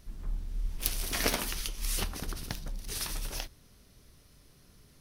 Paper handling
Picking up and handling various pieces of paper and mail